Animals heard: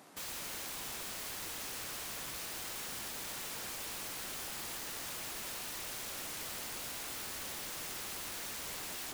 Canada Goose